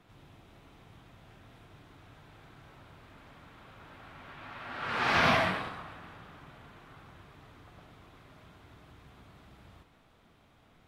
One car speeding by me